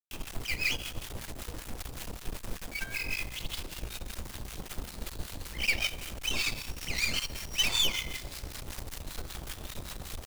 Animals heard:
American Robin, Black-throated Green Warbler, Eastern Wood pewee, Ovenbird, Wood Thrush